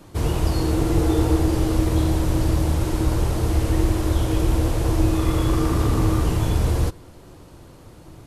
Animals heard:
Gray Catbird, unidentified bird